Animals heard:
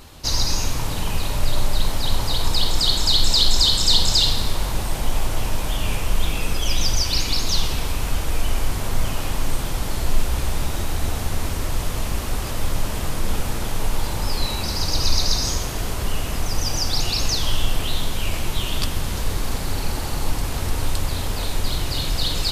American Robin, Black-throated Blue Warbler, Chestnut-sided Warbler, Eastern Wood pewee, Ovenbird, Pine Warbler, Scarlet Tanager